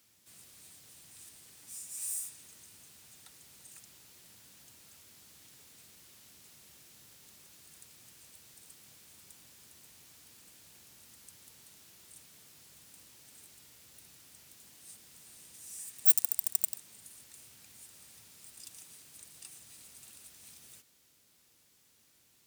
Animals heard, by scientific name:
Odontura maroccana